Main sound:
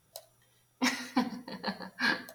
laughter